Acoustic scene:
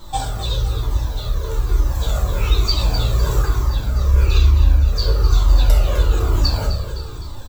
park